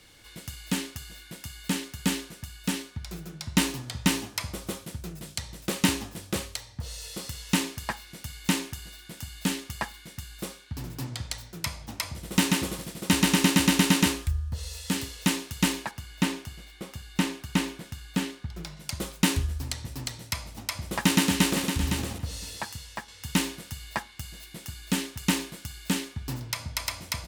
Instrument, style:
drum kit, afrocuban